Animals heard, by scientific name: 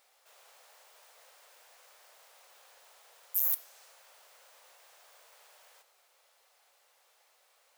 Isophya tosevski